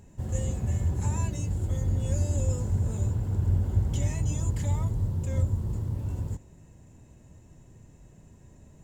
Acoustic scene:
car